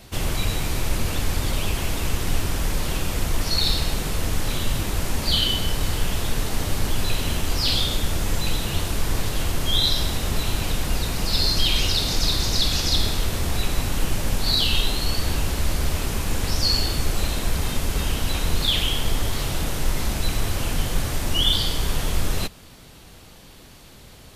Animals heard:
Blue-headed Vireo, Eastern Wood pewee, Ovenbird, Red-breasted Nuthatch